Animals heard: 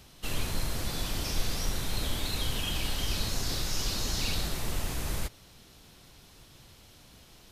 Ovenbird, Red-eyed Vireo, Veery